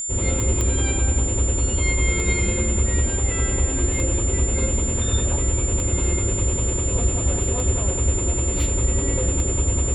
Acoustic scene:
bus